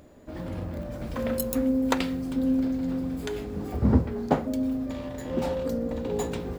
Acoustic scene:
restaurant